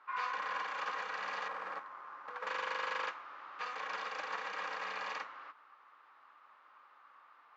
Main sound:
slide rail